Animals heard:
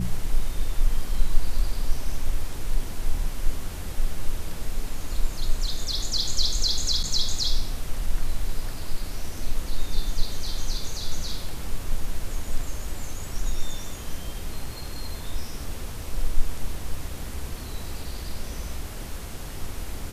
Black-and-white Warbler, Black-capped Chickadee, Black-throated Blue Warbler, Black-throated Green Warbler, Ovenbird